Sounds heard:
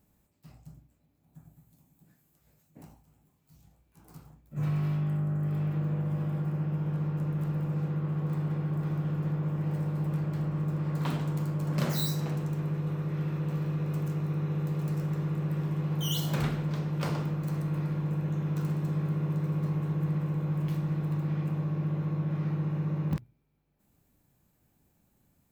keyboard typing, microwave, window open close